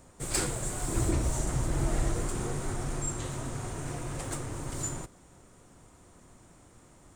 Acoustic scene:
subway